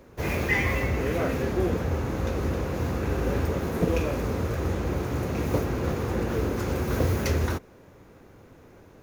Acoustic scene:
subway